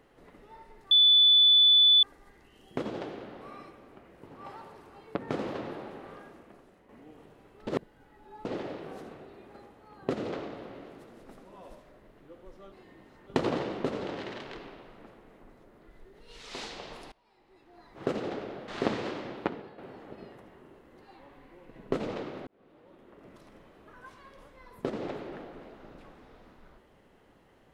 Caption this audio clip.
New Year's Eve 2010 2011
2010, 2011, eve, new, years